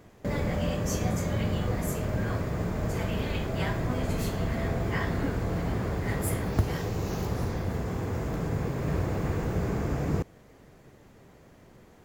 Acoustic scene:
subway